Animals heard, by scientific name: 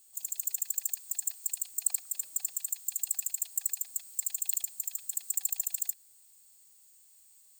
Decticus albifrons